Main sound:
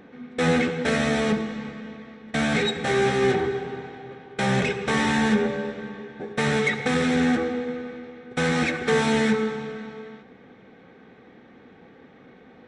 guitar